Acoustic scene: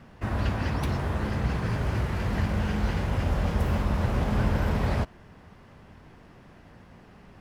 street